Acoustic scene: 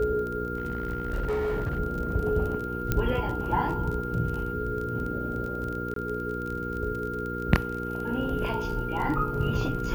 elevator